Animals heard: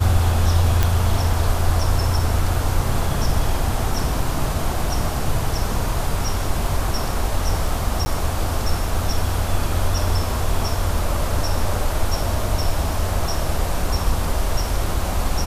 Blue Jay, Red Squirrel